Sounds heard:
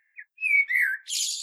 bird, wild animals, animal